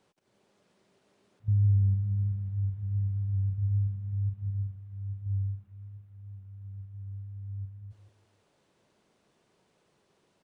Created by recording my humming and lowering the pitch on Audacity. Can be used for ambience.